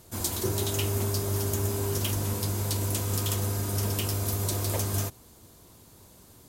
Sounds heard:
microwave, phone ringing, running water